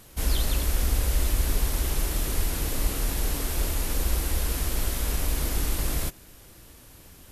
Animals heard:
Eurasian Skylark